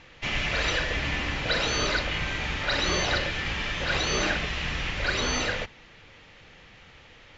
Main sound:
slide rail